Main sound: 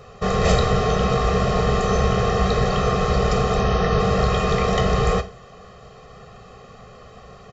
pump